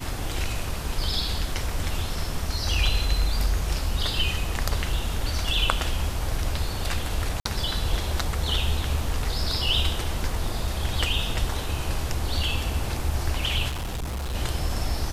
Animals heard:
Black-throated Green Warbler, Red-eyed Vireo